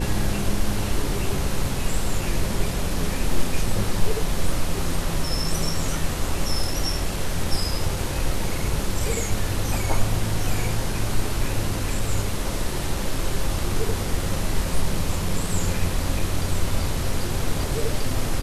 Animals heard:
unidentified bird